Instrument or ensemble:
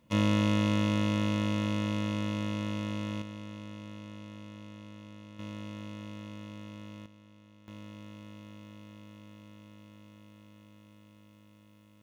clavisynth